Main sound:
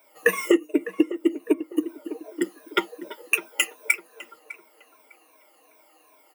laughter